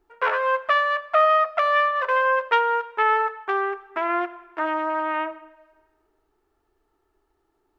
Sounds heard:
trumpet, brass instrument, musical instrument, music